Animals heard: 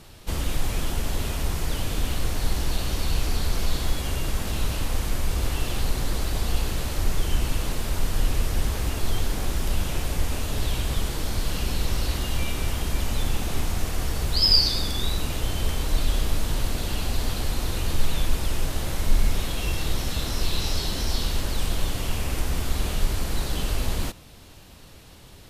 Blue-headed Vireo, Eastern Wood pewee, Hermit Thrush, Ovenbird, Pine Warbler, Red-eyed Vireo